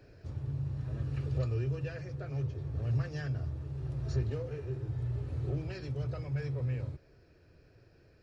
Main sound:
speech